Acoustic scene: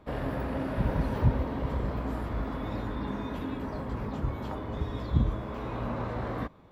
street